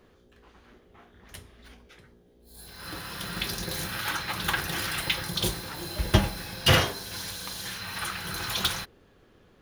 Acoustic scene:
kitchen